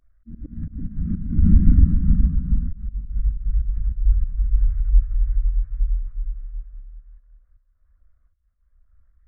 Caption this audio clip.
Low pitched FM synth "thunder." Is that a creature walking on the hull?
synth, creature